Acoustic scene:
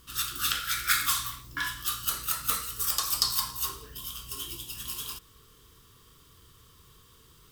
restroom